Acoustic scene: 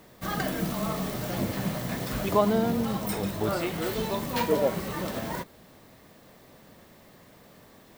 restaurant